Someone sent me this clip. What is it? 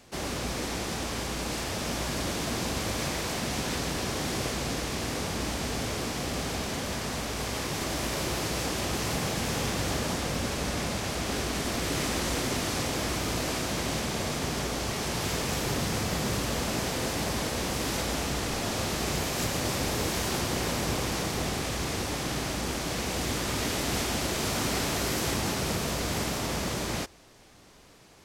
waves beach med3 from balcony
waves beach medium intensity from balcony quite a ways away but direct sound